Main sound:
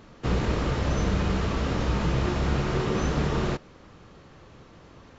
fan